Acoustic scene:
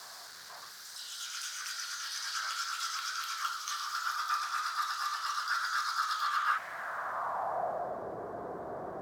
restroom